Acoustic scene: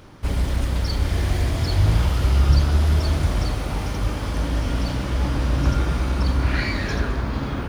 residential area